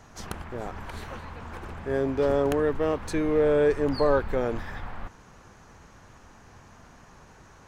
GGB A0201 opening remarks
Ambient recording near the Golden Gate Bridge in San Francisco, CA, USA as recordists prepare for a contact-mic and photo session. Recorded October 18, 2009 using a Sony PCM-D50 recorder with wind sock. Good reference level for recordings in this pack: conversation, foghorns, seagulls, etc.
seagull, wikiGong, built-in-microphone, ambient, microphone, spoken-words, traffic, field-recording, bridge, banter, foghorn, Golden-Gate-Bridge, Sony-PCM-D50